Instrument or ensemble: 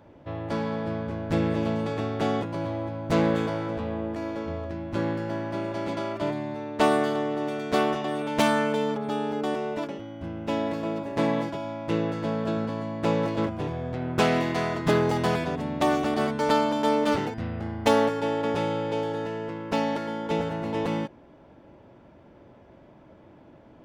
acoustic guitar